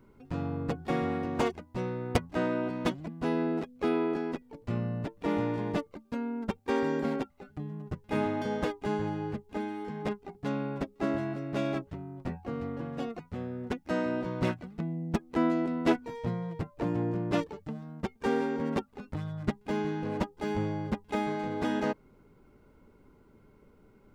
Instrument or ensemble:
acoustic guitar